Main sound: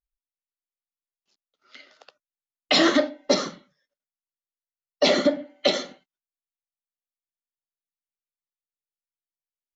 cough